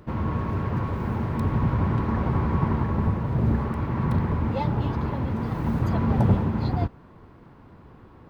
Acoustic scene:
car